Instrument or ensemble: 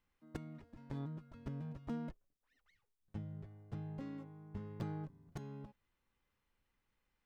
acoustic guitar